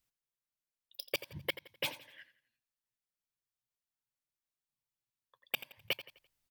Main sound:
cough